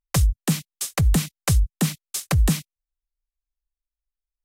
DNB kicks
kick, DNB, bass, drum